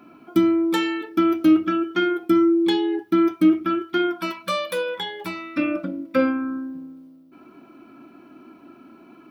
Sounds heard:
guitar, plucked string instrument, musical instrument, music